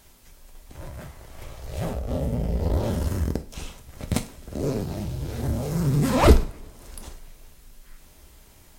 Zipping up my bookbag
backpack, bag, unzip, zip, zipper